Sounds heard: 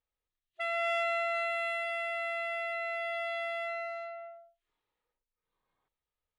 wind instrument and woodwind instrument, musical instrument, music